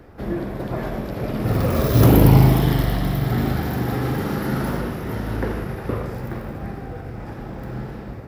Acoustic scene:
residential area